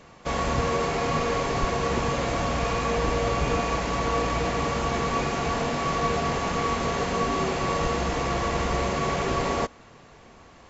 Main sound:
fan